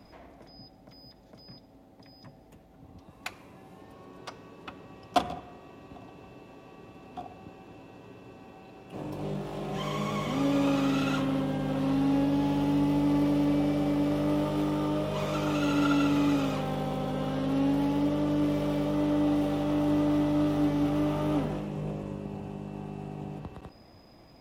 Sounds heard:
coffee machine